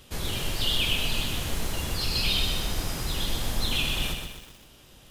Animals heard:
Dark-eyed Junco, Red-eyed Vireo